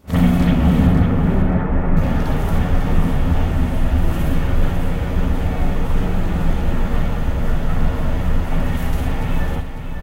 0045 Music and traffic street
Music from a shop with stopped cars in a small street. Welder in the background
20120116
welder, seoul, traffic, korea